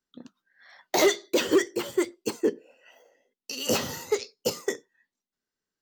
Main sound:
cough